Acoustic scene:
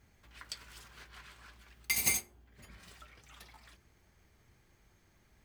kitchen